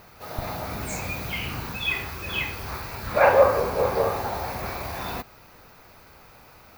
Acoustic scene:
park